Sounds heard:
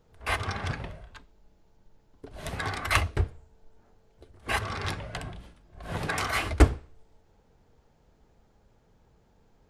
drawer open or close, domestic sounds and home sounds